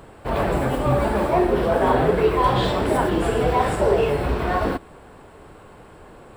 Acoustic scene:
crowded indoor